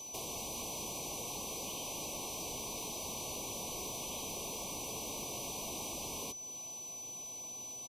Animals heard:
Red-eyed Vireo